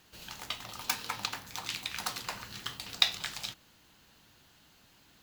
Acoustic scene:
restroom